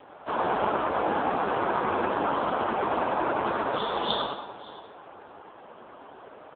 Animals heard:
Ovenbird